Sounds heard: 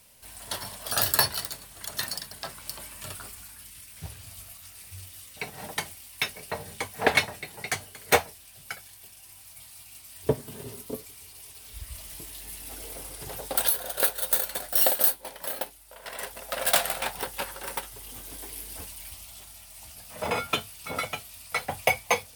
cutlery dishes, footsteps, running water